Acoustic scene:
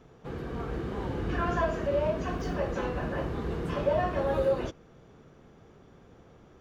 subway